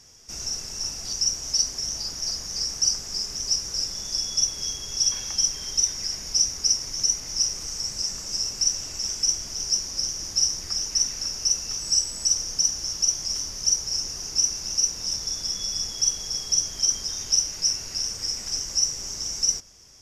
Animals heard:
Amazonian Grosbeak, Black-faced Antthrush, Buff-breasted Wren, Spix's Guan